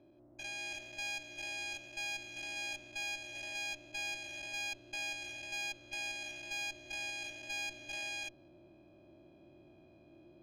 An Alarm Clock Sounding. Wake Up!